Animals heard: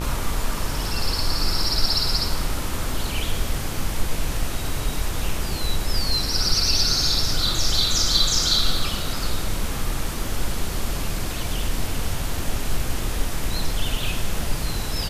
American Crow, Black-throated Blue Warbler, Ovenbird, Pine Warbler, Red-eyed Vireo